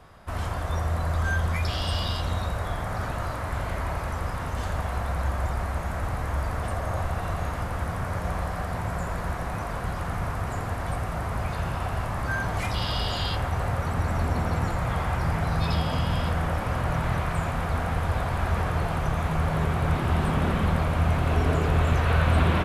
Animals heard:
Red-winged Blackbird, Song Sparrow